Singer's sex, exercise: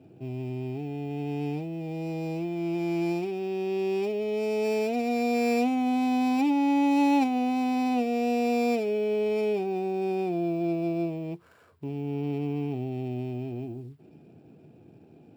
male, scales